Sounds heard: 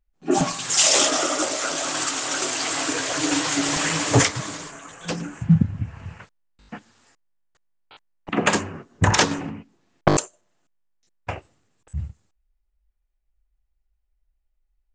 door open close, footsteps, toilet flushing